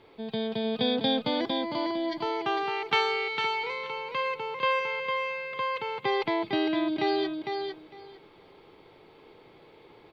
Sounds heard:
electric guitar, guitar, plucked string instrument, musical instrument, music